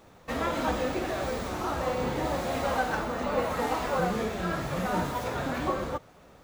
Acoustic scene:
crowded indoor